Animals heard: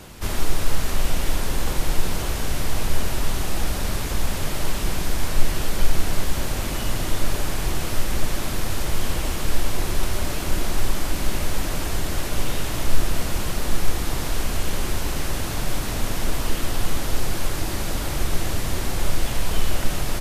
Red-eyed Vireo